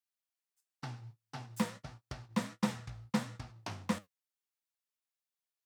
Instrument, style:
drum kit, rock